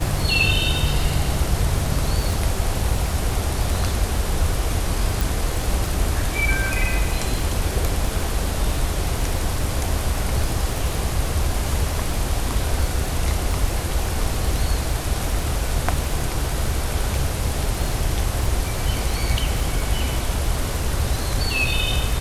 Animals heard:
Wood Thrush